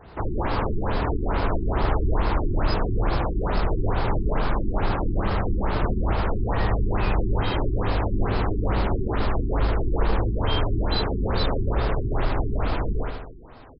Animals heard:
Black-throated Blue Warbler, Hermit Thrush